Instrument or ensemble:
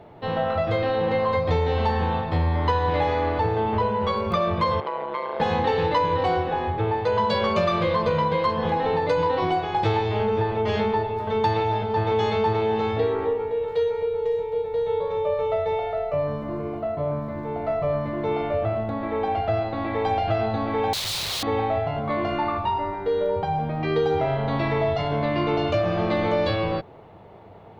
solo piano